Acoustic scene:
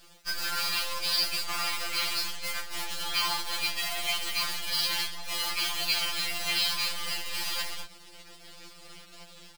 cafe